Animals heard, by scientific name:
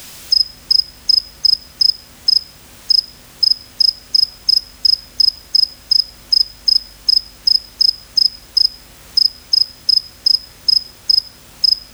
Gryllus bimaculatus